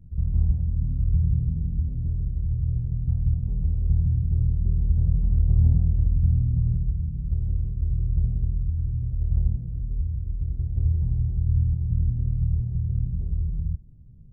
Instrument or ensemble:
bass drum